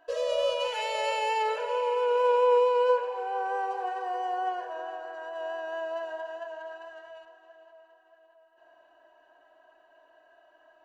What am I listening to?
Angelic voices, strings, and synthesised sounds morphed together to produce a strange plaintive sound.I made the sounds in this pack as ethereal atmospheres/backgrounds/intros/fills. Part of my Atmospheres and Soundscapes pack which consists of sounds designed for use in music projects or as backgrounds intros and soundscapes for film and games.